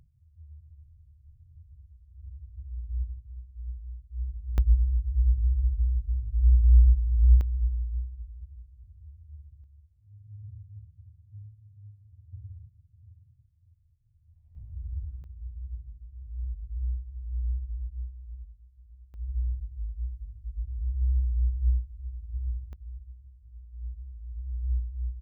Great as background filler, for sci-fi lab or engine sounds in games, dark ambient compositions.
alien, ambient, background, loop, loopable, low, ominous, planet, rumble, sci-fi, seamless